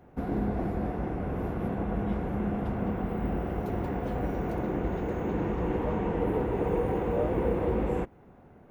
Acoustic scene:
subway